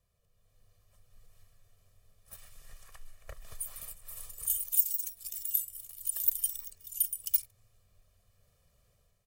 Key out of the pocket
A key pulled out of a pocket.